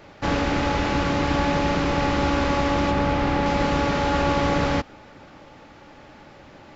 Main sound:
fan